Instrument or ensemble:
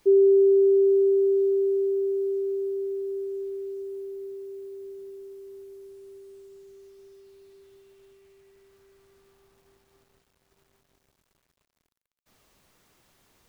vibraphone